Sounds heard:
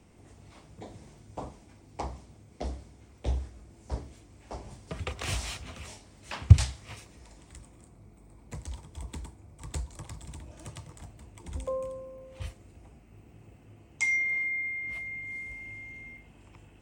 footsteps, keyboard typing, phone ringing